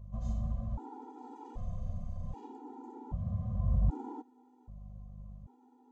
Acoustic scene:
bus